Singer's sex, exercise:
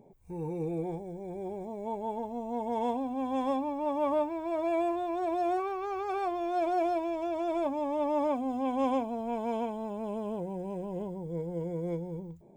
male, scales